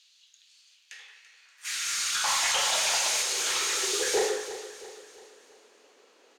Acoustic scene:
restroom